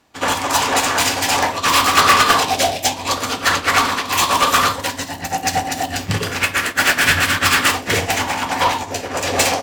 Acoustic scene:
restroom